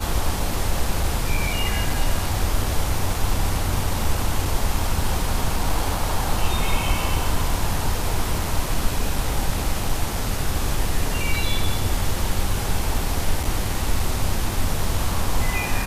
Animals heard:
Wood Thrush